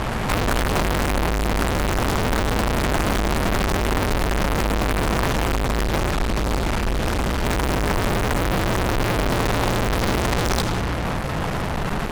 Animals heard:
Ovenbird